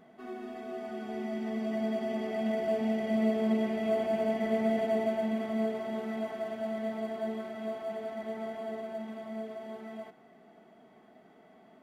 Ambient melody drifting across space.
melodic, drone, ambient, new-age, soundscape, space